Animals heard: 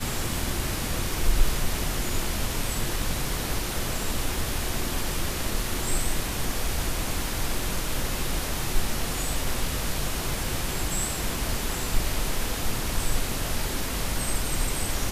Golden-crowned Kinglet